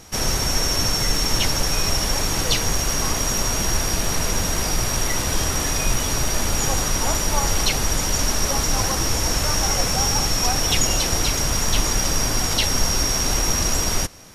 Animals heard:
Collared Sunbird